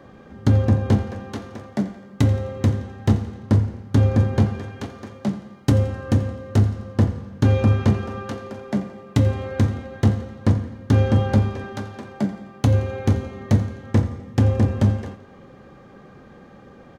African Drums Loop With A Reverb Piano Playing. It will loop perfectly!
Type: Wave
BPM: 69
Time: 00:00:20